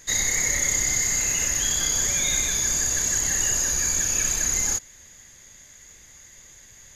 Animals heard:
Buff-throated Woodcreeper, Cinnamon-throated Woodcreeper, Hauxwell's Thrush, Piratic Flycatcher, Spix's Guan